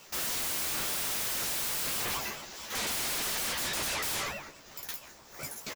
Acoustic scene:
kitchen